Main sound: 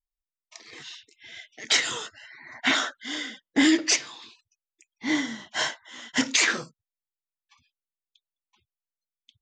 sneeze